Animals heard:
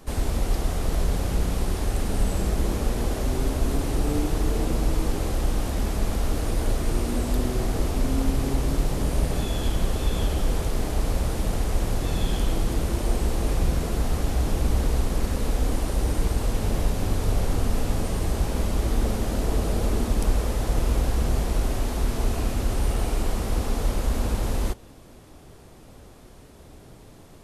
Blue Jay